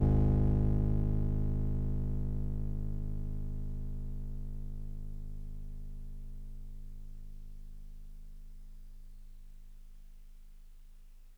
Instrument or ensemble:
fm piano